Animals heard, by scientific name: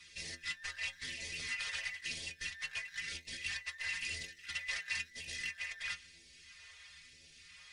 Boana bischoffi, Sphaenorhynchus surdus